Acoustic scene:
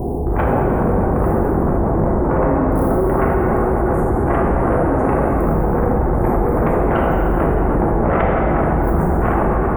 subway